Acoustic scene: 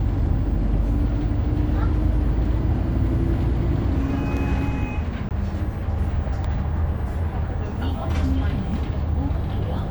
bus